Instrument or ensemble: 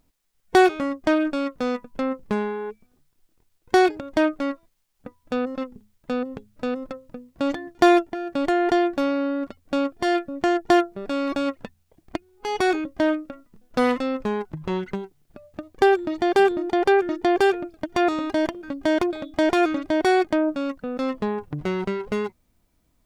acoustic guitar